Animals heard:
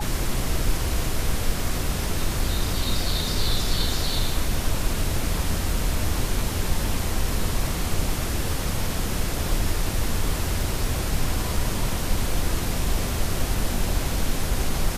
Ovenbird